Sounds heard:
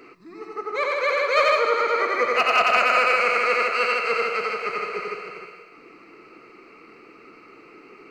laughter, human voice